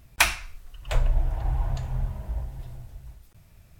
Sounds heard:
sliding door, door, domestic sounds and home sounds